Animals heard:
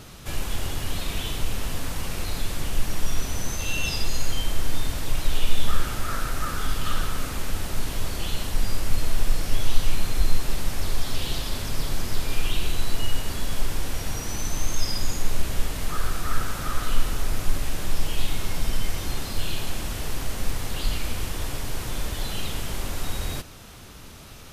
American Crow, Black-throated Green Warbler, Hermit Thrush, Ovenbird, Red-eyed Vireo